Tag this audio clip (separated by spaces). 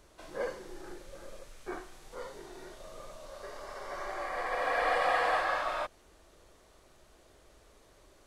fighter howler jungle monkey star tie wars